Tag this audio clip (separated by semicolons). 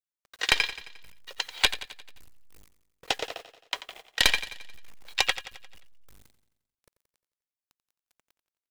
coin; metal; metalic; slot; tincan